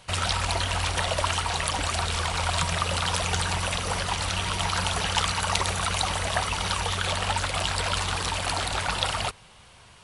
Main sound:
stream or river